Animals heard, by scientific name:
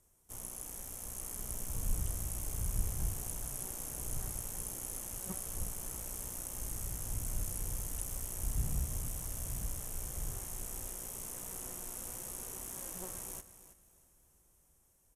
Gampsocleis glabra